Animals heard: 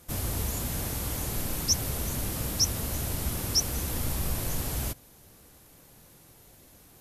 White-crowned Sparrow